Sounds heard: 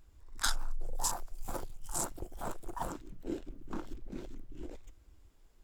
chewing and mastication